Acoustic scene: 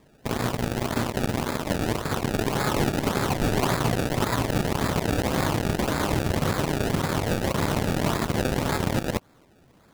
residential area